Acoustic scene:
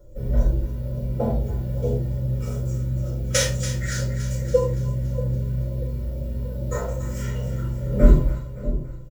kitchen